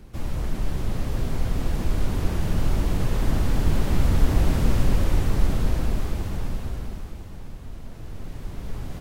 **Production
Made using only Audacity :
- Generate a red noise (amplitude 0.8)
- Apply different cross fade in and fade out a cross to partition the sound
- Apply an echo (delay 15, decreasing 0,5)
- And apply a grave effect (5)
**Typologie: Impulsion variée
**Morphologie :
Masse : son cannelé
Timbre harmonique : bersant, calme, paisible
Grain : le son parait rugueux, impression de matière
Allure : le son ne comporte pas de vibrato
Dynamique : l'attaque est douce, ouverture lente
Profil mélodique : variation serpentine